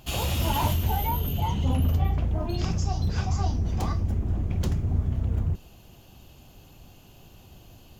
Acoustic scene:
bus